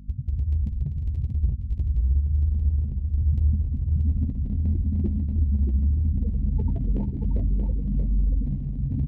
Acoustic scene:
residential area